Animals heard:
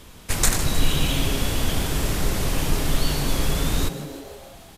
Black-and-white Warbler, Black-capped Chickadee, Eastern Wood pewee, Red-eyed Vireo